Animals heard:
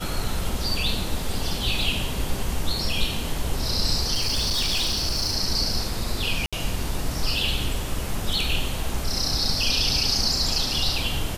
Chimney Swift, Chipping Sparrow, Eastern Wood pewee, Red-eyed Vireo